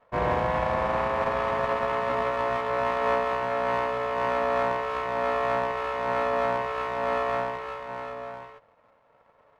ufo sighting
An alien UFO space ship approaches and then fades off into the distance
alien, alien-abduction, space, space-shuttle, ufo